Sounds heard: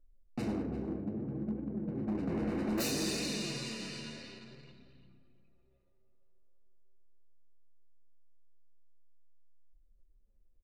drum, percussion, musical instrument, music